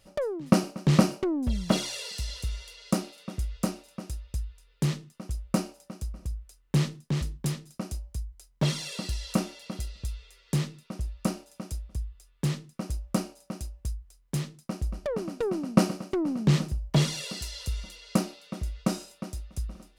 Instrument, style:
drum kit, middleeastern